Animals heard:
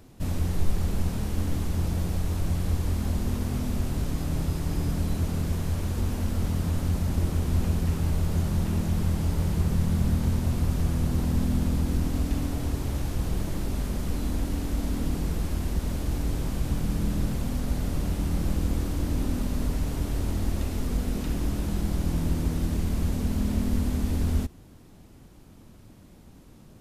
Black-throated Green Warbler